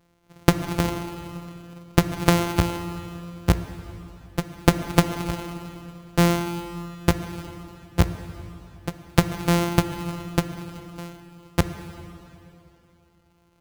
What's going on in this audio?
make me a song 1 50 bpm
long fractal melodic percussive phrase
1, make, song